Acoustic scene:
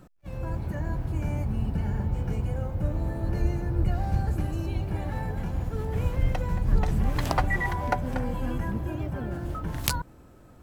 car